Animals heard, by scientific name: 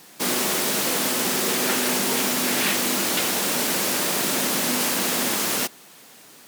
Chorthippus eisentrauti